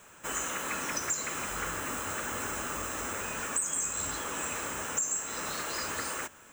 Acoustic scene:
park